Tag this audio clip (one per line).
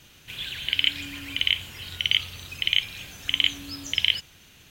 magpie-warble
raven
magpie
atmos
insects
australian
atmosphere
crow
dawn-chorus
nature
dawn
Australia
frogs
birds
field-recording
bird